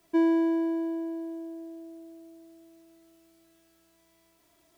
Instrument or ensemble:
piano